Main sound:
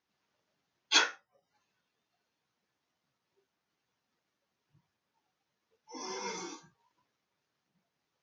sniff